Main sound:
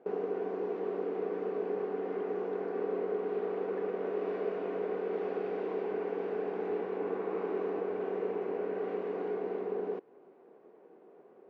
pump